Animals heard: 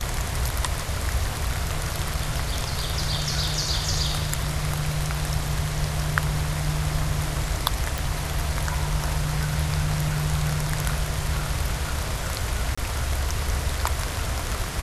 Ovenbird